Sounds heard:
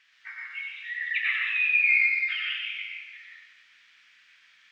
bird, wild animals, animal